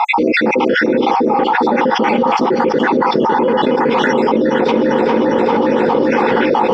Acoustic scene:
park